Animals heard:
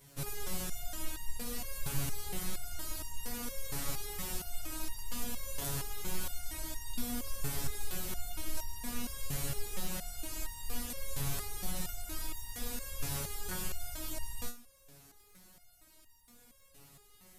Blackburnian Warbler